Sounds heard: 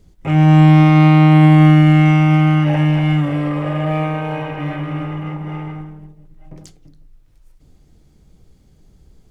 bowed string instrument, musical instrument, music